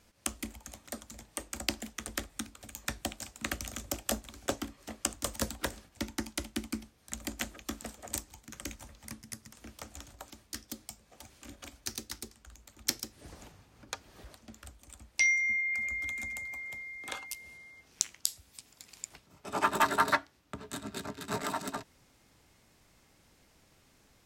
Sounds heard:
keyboard typing, phone ringing